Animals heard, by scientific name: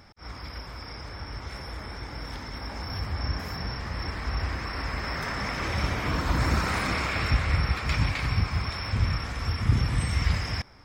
Truljalia hibinonis